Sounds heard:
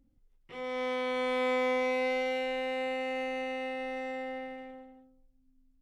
bowed string instrument, musical instrument, music